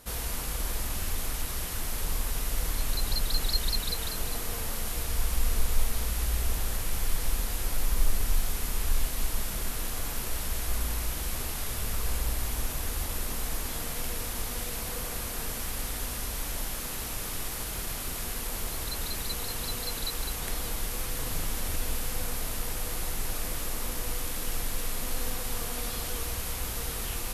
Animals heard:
Eurasian Skylark, Hawaii Amakihi